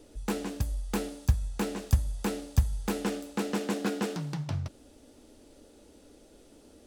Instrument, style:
drum kit, rock